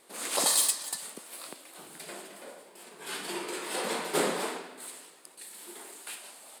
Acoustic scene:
kitchen